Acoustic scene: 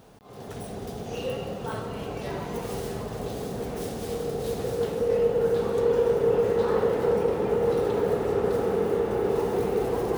subway station